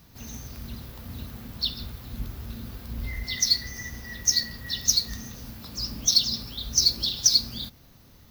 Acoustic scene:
park